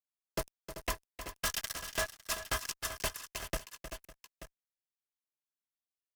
A simple recording of me walking on a small ladder.
Factory, Laddder, Metal, Walk